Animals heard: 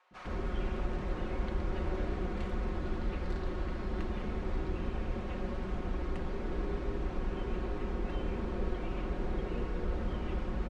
American Robin, Red-winged Blackbird